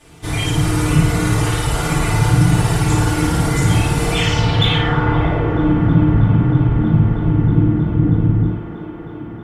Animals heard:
Black-headed Grosbeak, Orange-crowned Warbler